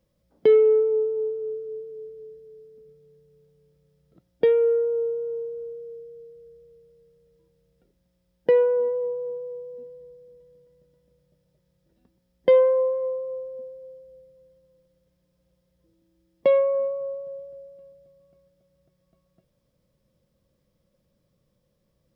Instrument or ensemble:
electric guitar